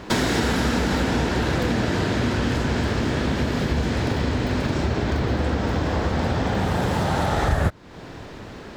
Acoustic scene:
street